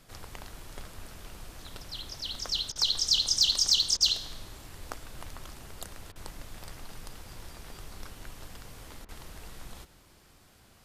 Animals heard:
Ovenbird, Yellow-rumped Warbler